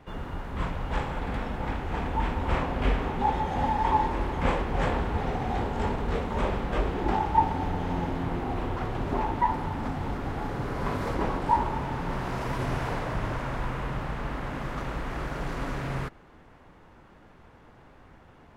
City Trafic Tram Cars Rotterdam
Outdoor city traffic.
Rotterdam, The-Netherlands, Transport, Cars, Tram